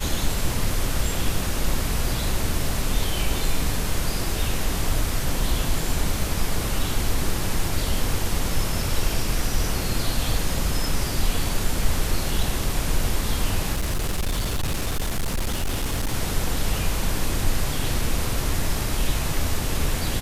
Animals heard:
Black-throated Green Warbler, Red-eyed Vireo